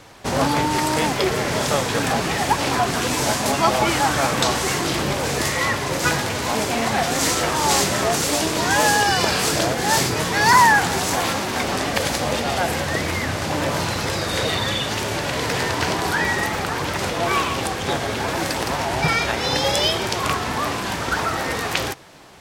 crowd ext park light Verdun, Montreal, Canada
Canada, crowd, ext, light, Montreal, park